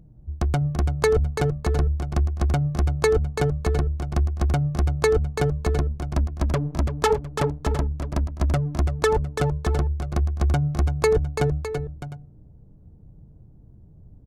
electro bass loop,
massive sound synth,